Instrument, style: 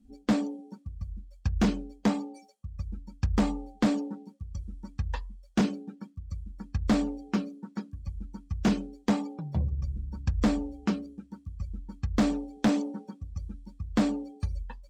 drum kit, rock